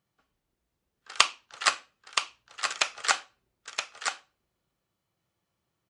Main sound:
rooster crow